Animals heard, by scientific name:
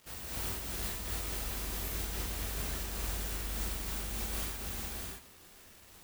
Parnassiana tymphrestos